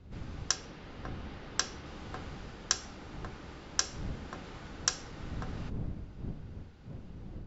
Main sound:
valve